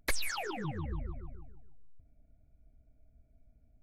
This is a laser gun shooting.
Gun, Laser, Shoot, Shot, Sound